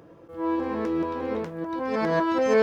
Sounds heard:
accordion, musical instrument, music